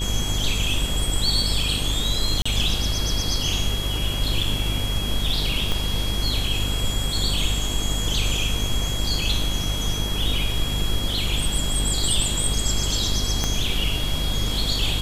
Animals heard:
Black-and-white Warbler, Black-throated Blue Warbler, Eastern Wood pewee, Red-eyed Vireo